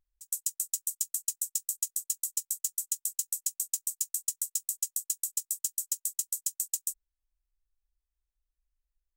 Trap Hihat
Hihat, 110 BPM
Dope, HIHAT